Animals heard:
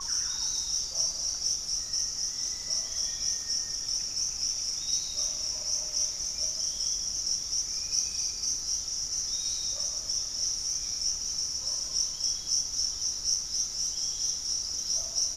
Black-faced Antthrush, Piratic Flycatcher, Pygmy Antwren, Spot-winged Antshrike, Thrush-like Wren, unidentified bird